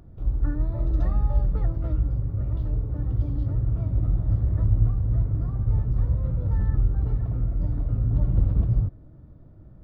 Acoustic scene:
car